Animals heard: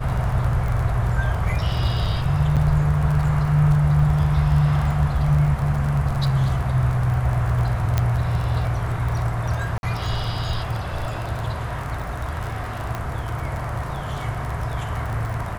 Common Grackle, Northern Cardinal, Red-winged Blackbird, Song Sparrow